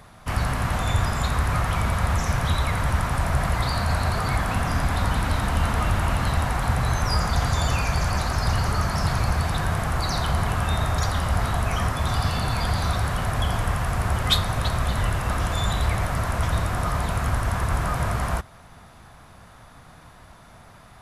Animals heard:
Gray Catbird, Red-winged Blackbird, Swamp Sparrow